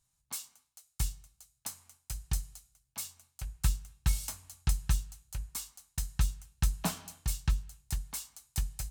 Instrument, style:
drum kit, rock